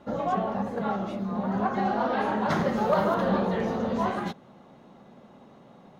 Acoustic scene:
crowded indoor